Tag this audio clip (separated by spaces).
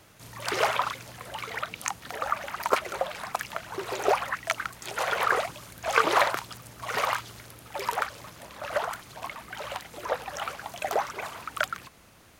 shore sand atmo peaceful sea waves beach coast ambience field-recording chill atmosphere